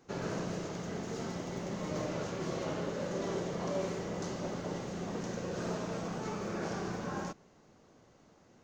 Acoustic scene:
subway station